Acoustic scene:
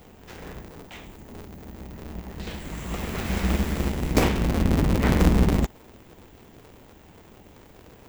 elevator